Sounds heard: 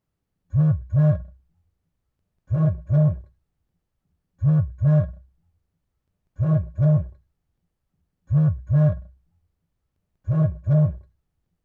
telephone, alarm